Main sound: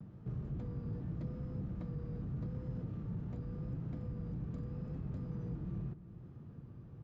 slide rail